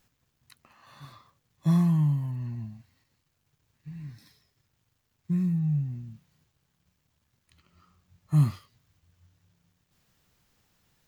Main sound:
sigh